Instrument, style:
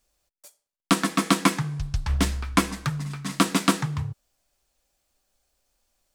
drum kit, hiphop